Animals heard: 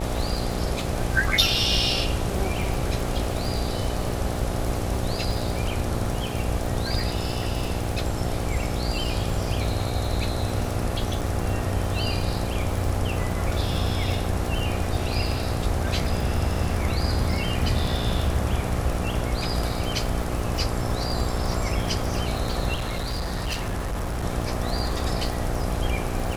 American Robin, Eastern Phoebe, Red-winged Blackbird